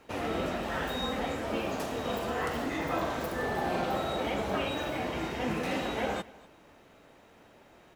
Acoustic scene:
subway station